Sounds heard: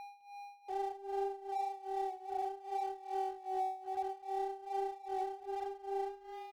trumpet, brass instrument, musical instrument, music